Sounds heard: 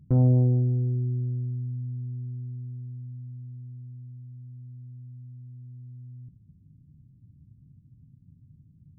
bass guitar, guitar, plucked string instrument, musical instrument, music